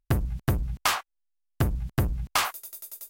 160 Fub dub drums 01
fubby drums for fubby synths